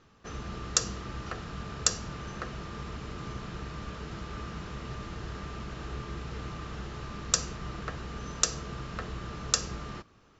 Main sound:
valve